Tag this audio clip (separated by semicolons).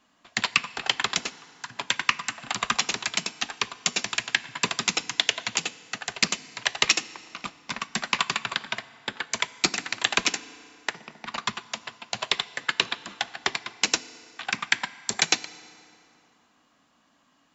click; computer; key; keyboard; keys; type; typing